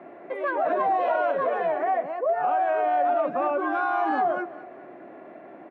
Interior vocal (French) ambiences: crowd cheering at a sporting event
crowd, vocal-ambiences, sports, interior, localization-assets